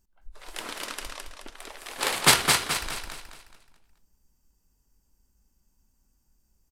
Grocery Drop
crinkling of paper grocery bag then dropping groceries
paper, groceries, bag, grocery